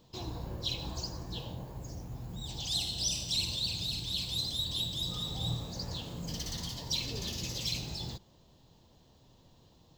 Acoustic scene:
residential area